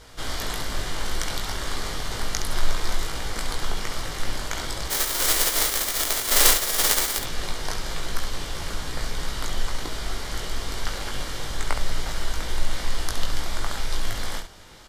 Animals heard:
Red-eyed Vireo